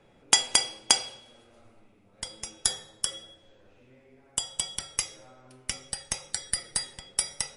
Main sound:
bicycle